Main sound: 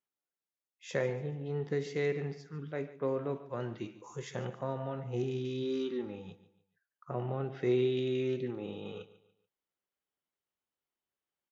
sigh